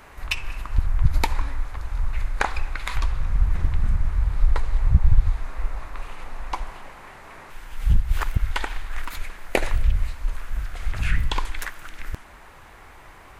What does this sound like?
This sound was recorded with an Olympus WS550-M and it's the sound of the municipal's tennis courts.